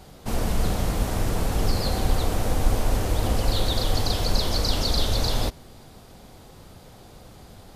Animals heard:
American Goldfinch, Ovenbird